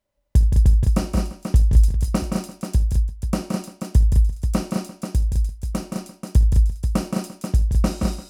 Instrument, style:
drum kit, rock